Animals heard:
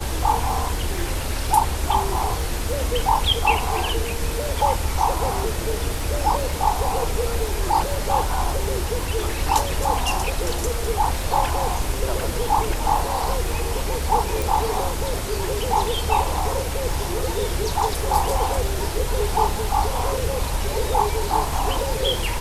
Ring-necked Dove